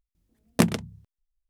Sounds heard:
telephone, alarm